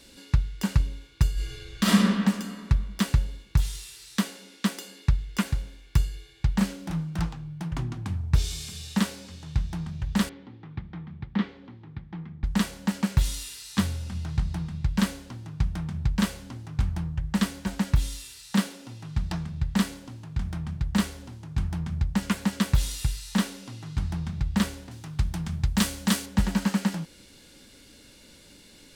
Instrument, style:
drum kit, rock